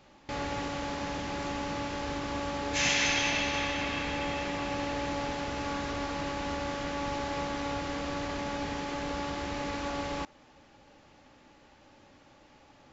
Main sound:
fan